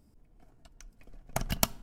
Finding the Plug
A quick recording of a 1/4" cable plugging into a receiving input.
Cable, 14, audio, click, equipment, metallic, MTC500-M002-s13